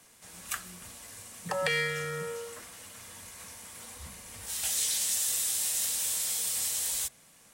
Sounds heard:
phone ringing, running water